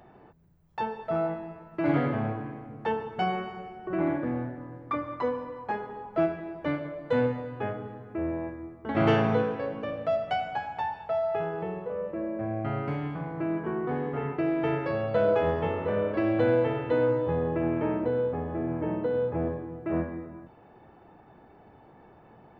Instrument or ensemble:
solo piano